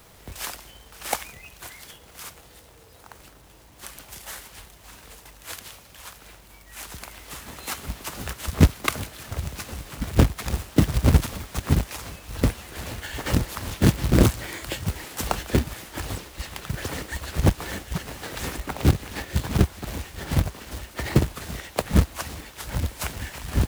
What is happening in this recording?
A sound file recorded on my iPhone 11 simulating walking through woods, hearing something that makes you start running until you suddendly falls... then silence...